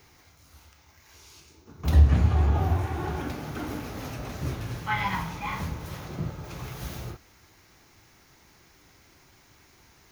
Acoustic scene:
elevator